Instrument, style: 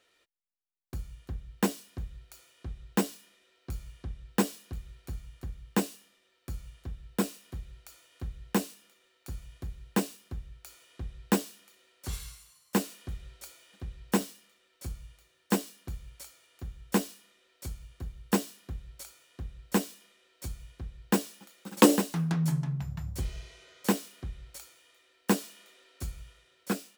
drum kit, rock